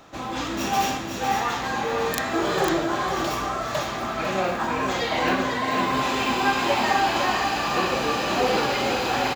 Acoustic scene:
cafe